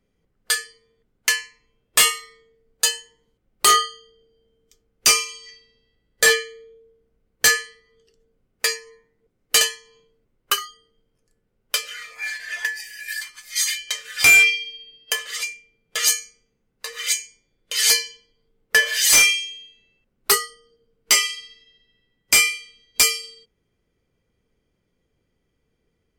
metal coffee cup clangs
me hitting a large metal coffee cup to create some loud clanging noises. this was recorded indoors at my desk.
steel, metallic, hit, impact, cup